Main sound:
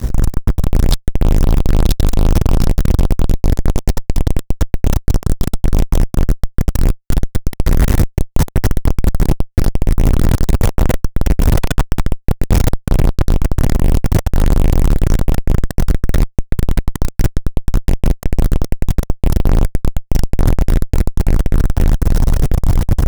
mosquito